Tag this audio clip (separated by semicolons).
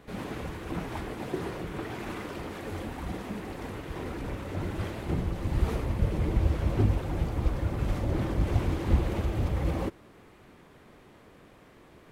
field-recording; ambient; sailing; sailboat